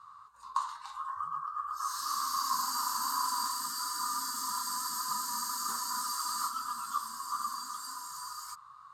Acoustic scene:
restroom